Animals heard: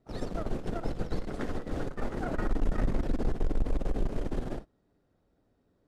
Hawaii Amakihi